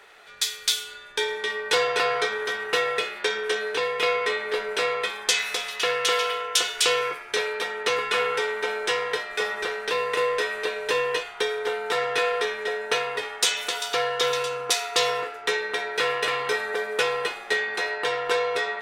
LS 32778 2 1 PH EthnicMusic
Traditional music performed by Igorot people.
I recorded this audio file in March 2015, in Tam-awan Village (Baguio, Philippines), while people from Igorot tribe were playing traditional music.(Close miking)
Thanks to all of them for their kind cooperation.
Recorder : Olympus LS-3 (internal microphone, TRESMIC off).
Field-recording, Baguio, ethnic, tribe, Igorot, instruments, native, percussion, tribal, Philippines, drums, Tam-awan, traditional, drum, gong, gongs, Ifugao, music